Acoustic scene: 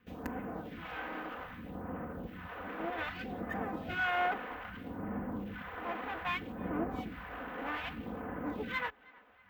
residential area